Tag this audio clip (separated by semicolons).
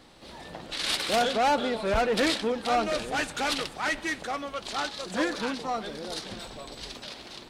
soundsfromdenmark; streetsounds; venders